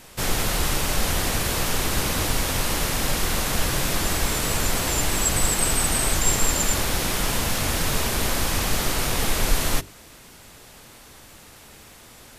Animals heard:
Golden-crowned Kinglet